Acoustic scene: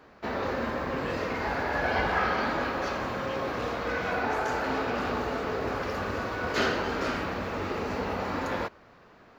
crowded indoor